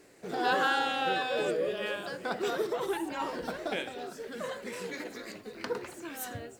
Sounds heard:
laughter, human voice